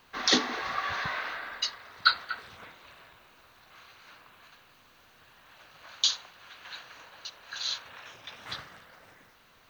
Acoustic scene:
elevator